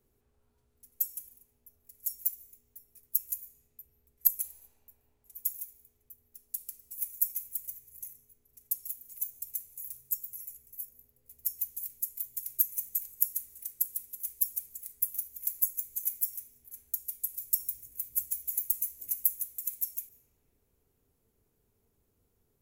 Keys in a key ring used to make samba rhythm.
Recorded with Zoom H5n